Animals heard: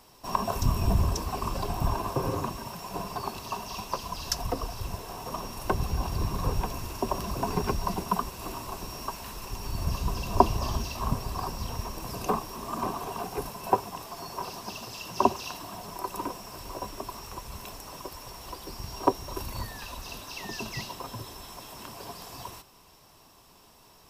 African Emerald Cuckoo, Cinnamon Bracken-Warbler